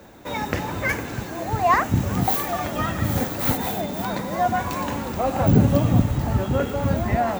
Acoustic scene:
residential area